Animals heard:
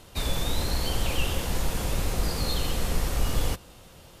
Eastern Wood pewee, Red-eyed Vireo